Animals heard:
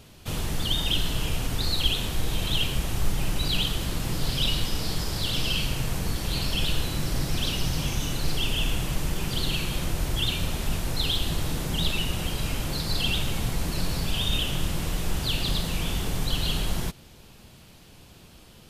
Black-throated Blue Warbler, Ovenbird, Red-eyed Vireo